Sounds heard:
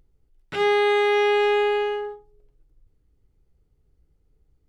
bowed string instrument, musical instrument, music